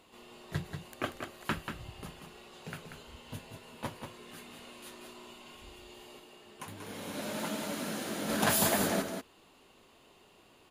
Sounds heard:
footsteps, vacuum cleaner